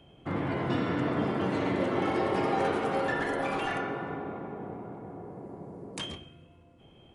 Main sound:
piano